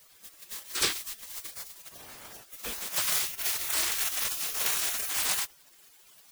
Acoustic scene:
kitchen